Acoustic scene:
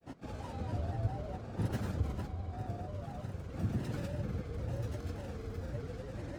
bus